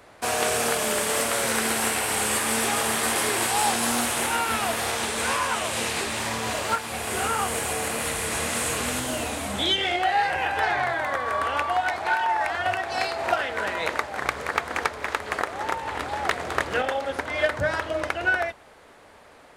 County Fair Tractor Pull
Tractor Pull competition recorded at the Columbia County Fair, upstate New York, USA
Large, loud and colorful customized tractors compete by pulling heavy sleds across a field. Longest distance wins.
mini-disc